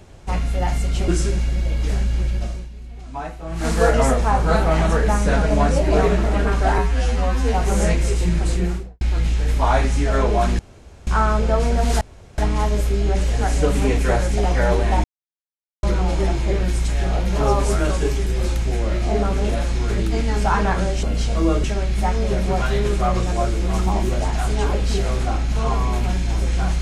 office ambience long4
Sounds of a small office recorded with Olympus DS-40 with Sony ECMDS70P.
office, field-recording